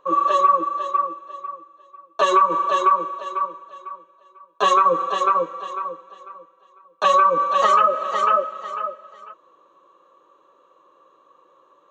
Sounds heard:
human voice